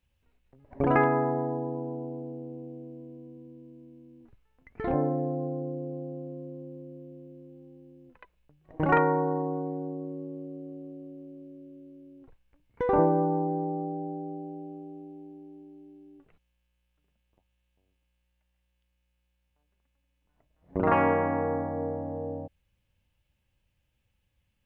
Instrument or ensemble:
electric guitar